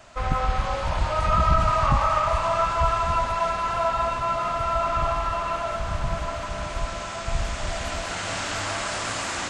Morning call to prayer in Cairo, Egypt. Zoom H1 hand-held recorder.